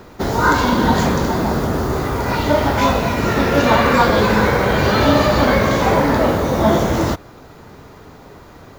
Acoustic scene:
park